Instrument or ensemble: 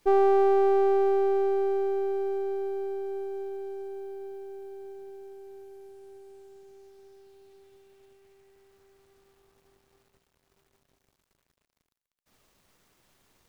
vibraphone